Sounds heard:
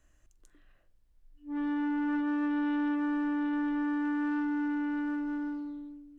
wind instrument and woodwind instrument, musical instrument, music